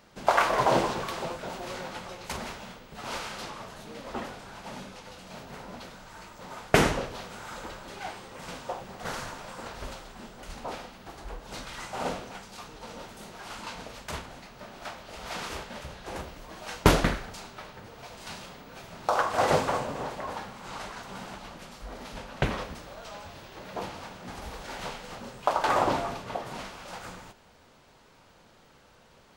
sound of bowling game with players in the pub.
bowling, bowling-lanes, bowling-machine, pub